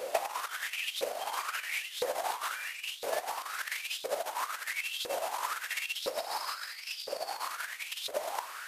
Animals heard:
Black-headed Grosbeak, Orange-crowned Warbler, Red-breasted Nuthatch